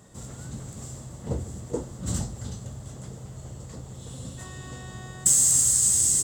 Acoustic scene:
bus